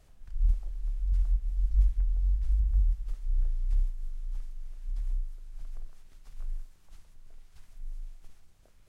Footsteps on grass medium pace daytime outdoors
OWI, grass, outdoors, slow, place, lawn